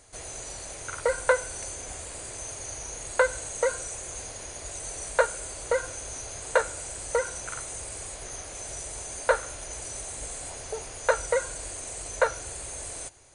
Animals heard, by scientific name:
Boana faber